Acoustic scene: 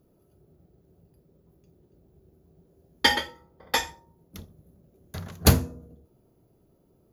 kitchen